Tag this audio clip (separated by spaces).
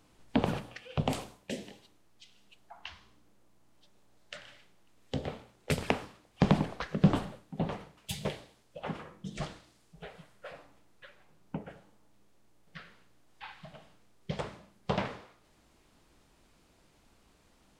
floor footsteps steps walking wood